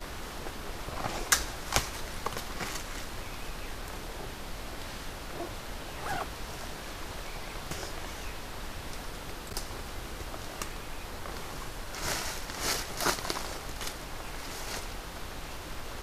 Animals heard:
Red-eyed Vireo